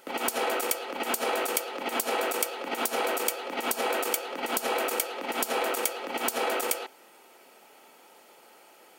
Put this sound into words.
Space Tunnel 2
beat, dance, electronica, loop, processed